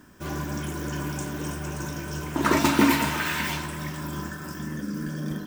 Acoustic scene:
restroom